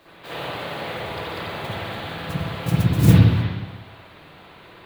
VNP lava
Standing five feet from lava slowly moving down a slope, near the ocean, and near Volcanoes National Park. You can hear the crackling of lava, which sounds similar to wood in a wood fireplace (but a little more hollow, or plastic-like). This recording is too windy for use in production, but can be used for research.
Recorded on 1 January 2013 with a Zoom H4. Light edits done in Logic.
field-recording, fire, lava, magma, volcano